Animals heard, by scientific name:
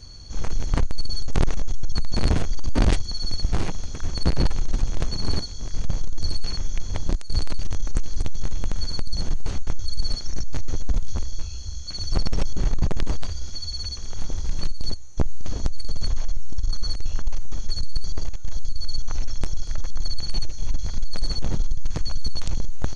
Boana albomarginata